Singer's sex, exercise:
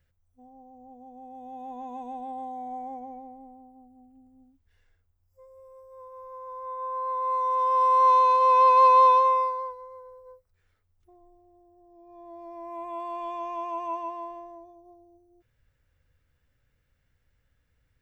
male, long tones